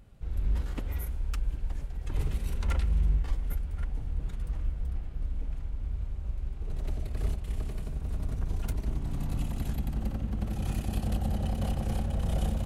Automovil viejo
grabación de un carro del año 1992